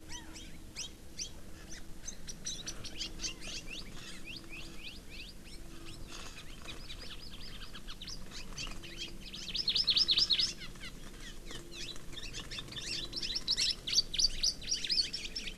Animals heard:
Chinese Hwamei, Hawaii Amakihi